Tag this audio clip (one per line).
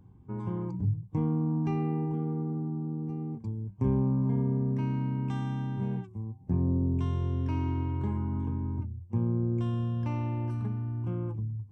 Arpeggio
Guitar
Picking
Recording